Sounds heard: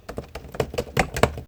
computer keyboard, typing, domestic sounds and home sounds